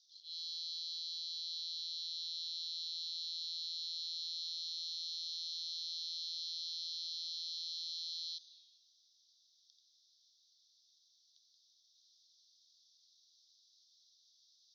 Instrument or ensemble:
accordion